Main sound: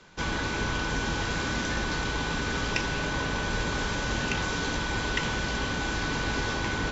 pump